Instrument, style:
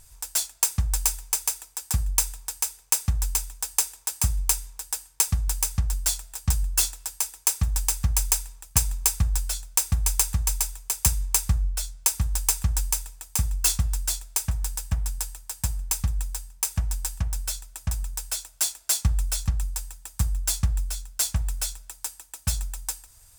drum kit, afrocuban